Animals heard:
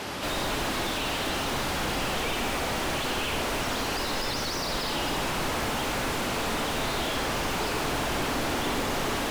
Red-eyed Vireo, Yellow-rumped Warbler